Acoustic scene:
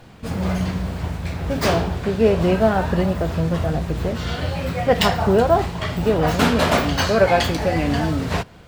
restaurant